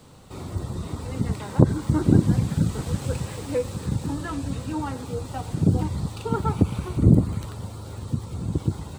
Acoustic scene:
residential area